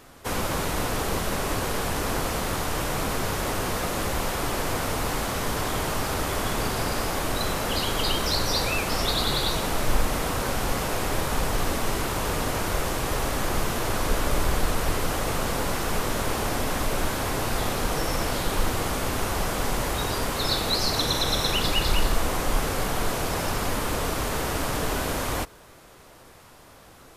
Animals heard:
Fox Sparrow